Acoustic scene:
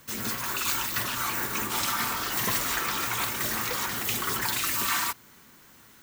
kitchen